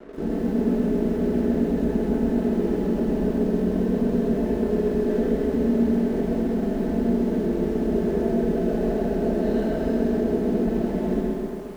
coffe machine motor
This sound is refered to the noise produced by the motor of a coffe machine.
campus-upf, coffe, machine, motor, noise